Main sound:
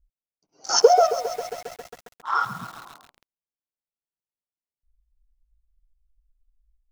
sigh